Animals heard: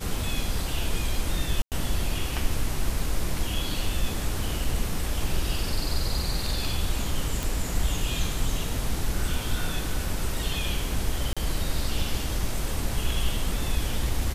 Black-and-white Warbler, Blue Jay, Pine Warbler, Red-eyed Vireo